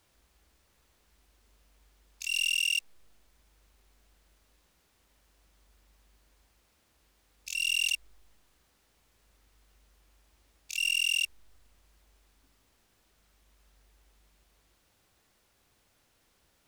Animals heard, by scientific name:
Oecanthus pellucens